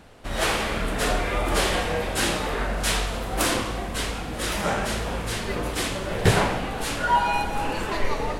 01. Preparando cajas para el pescado en lonja 17.00
Ambient recorded before a fish auction at the fish market of Gandia. You can hear fishermen talking and working. Also the electronic bids are being tested.
box-movements, electronic-bids, people, water, Working-ambient